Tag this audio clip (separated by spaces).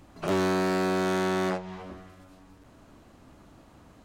honk ferry boat ship truck foghorn train hooter horn